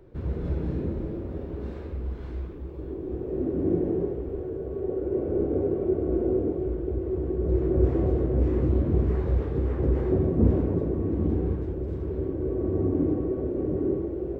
train collection - recyclart, brussels
Sounds of trains passing above an art atelier in Brussels, Belgium; the room is right below the railway, so you can hear trains making different kinds of rumbles and noises from the other side of the ceiling.
It was recorded with a Tascam HD-P2 recorder and a Sennheiser MKH50 directional microphone.
I selected only the train-passing moments, there is a metal door shaking on the background and maybe some traffic, but I think it's cool enough.